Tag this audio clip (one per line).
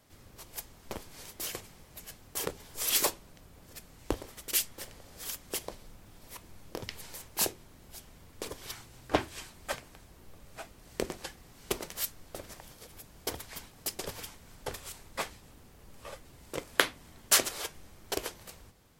footstep
step
footsteps
walking
walk
steps